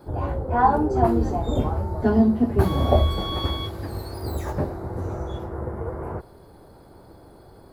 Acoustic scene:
bus